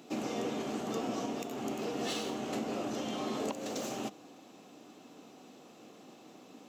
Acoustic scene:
bus